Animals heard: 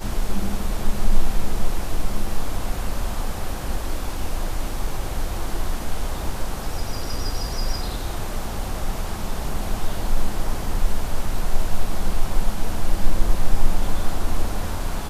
Blue-headed Vireo, Yellow-rumped Warbler